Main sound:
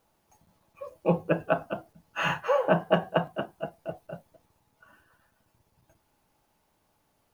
laughter